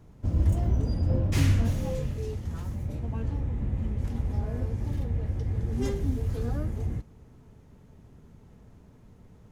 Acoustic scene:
bus